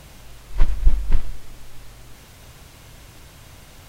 Some fight sounds I made...
combat, fight, fighting, fist, hit, kick, leg, punch